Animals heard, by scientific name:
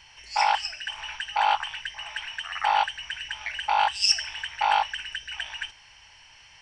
Dendropsophus minutus, Leptodactylus podicipinus, Physalaemus cuvieri, Scinax fuscovarius